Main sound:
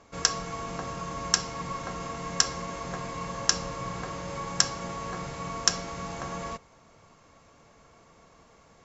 valve